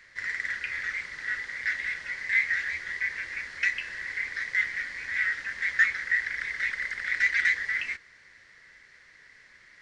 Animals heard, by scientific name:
Boana bischoffi, Sphaenorhynchus surdus